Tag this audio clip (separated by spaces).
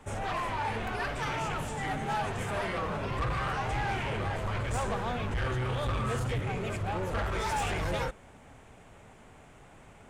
crowd minor league ambience field-recording baseball